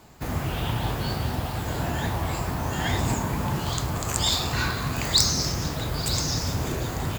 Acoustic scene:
park